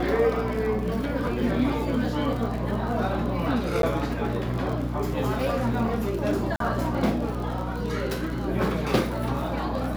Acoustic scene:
restaurant